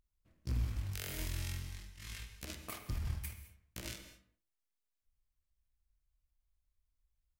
The sound of a stretched drum loop and synth patch recorded together and processed using granular synthesis.